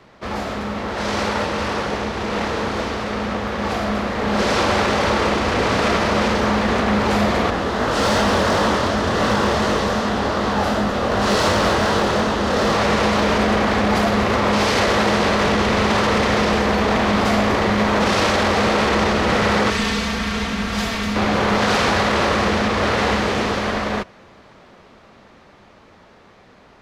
RingbahnWirdRepariert Sound4
field recording construction side train track bed industrial agressive massive hard
agressive, hard, industrial, massive